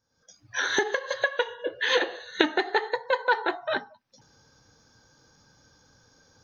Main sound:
laughter